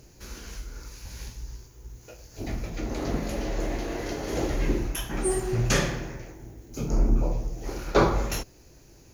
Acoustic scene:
elevator